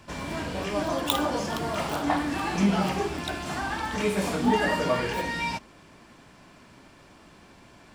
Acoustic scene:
restaurant